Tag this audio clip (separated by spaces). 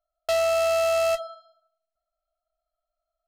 Alarm Fire Attack Emergency Noise Fiction War